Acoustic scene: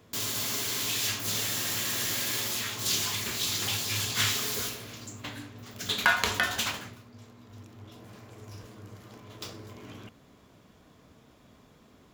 restroom